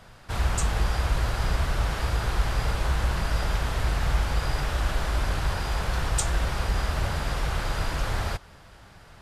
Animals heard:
Rufous-capped Warbler